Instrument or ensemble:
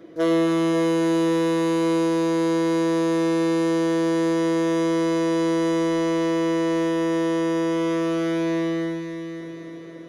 tenor saxophone